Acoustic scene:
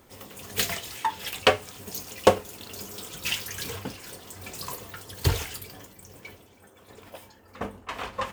kitchen